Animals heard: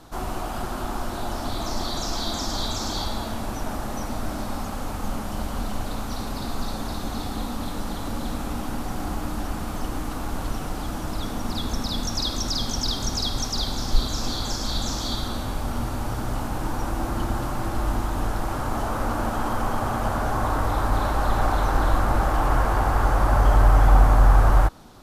Ovenbird